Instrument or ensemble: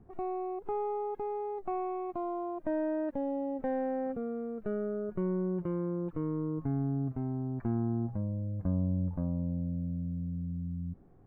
electric guitar